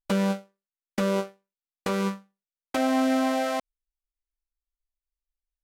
Arcade Countdown
Synthesized countdown for games.
136bpm, cart, countdown, game, synth